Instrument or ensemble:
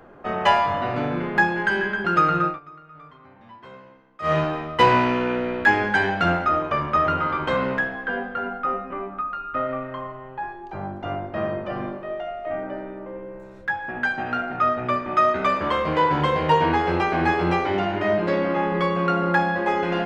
solo piano